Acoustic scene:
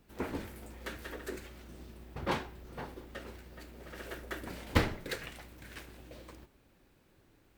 kitchen